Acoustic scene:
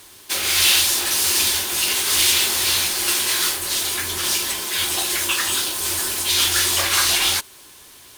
restroom